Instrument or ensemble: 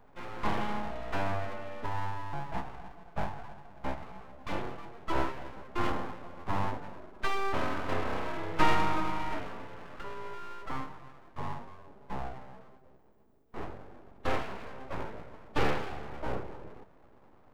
solo piano